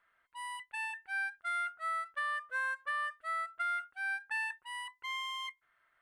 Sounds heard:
harmonica, musical instrument, music